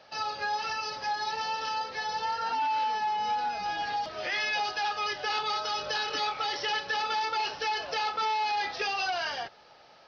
market banniata palermo ballarò vucciria background ambient voci urla
ballar, palermo, vucciria